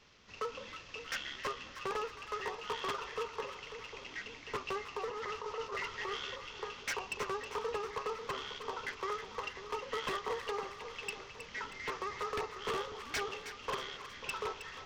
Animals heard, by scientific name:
Boana bischoffi, Boana faber, Leptodactylus latrans, Scinax perereca, Sphaenorhynchus surdus